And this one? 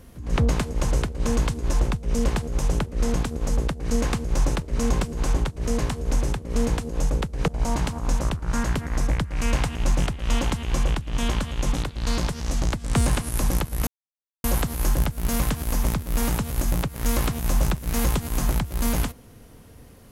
night club wave night loop by kk final
bassline-beat, club, club-beat, dance, techno, wave